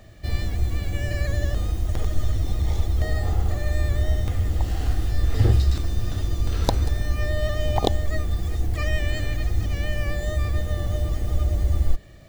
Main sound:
mosquito